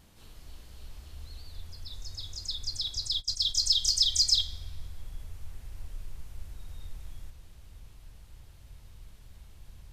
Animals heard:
Black-capped Chickadee, Ovenbird, Wood Thrush